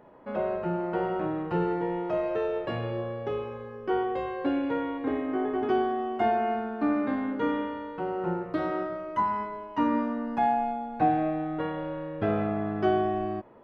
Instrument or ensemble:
solo piano